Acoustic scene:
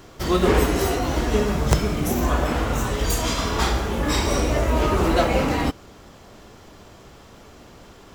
restaurant